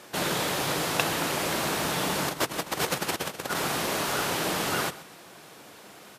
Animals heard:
American Crow